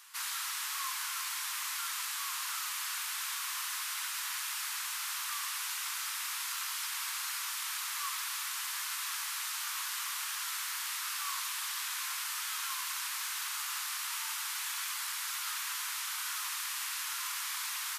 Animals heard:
American Herring Gull